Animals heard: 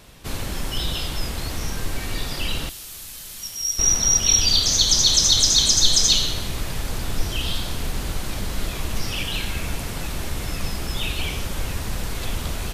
Black-throated Green Warbler, Ovenbird, Red-eyed Vireo, Wood Thrush